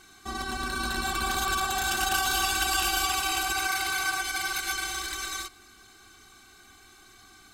2oct3over2glisslowdg
Another Granularised 5th
granular, santoor